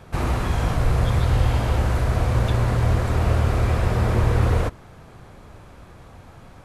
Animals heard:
Red-winged Blackbird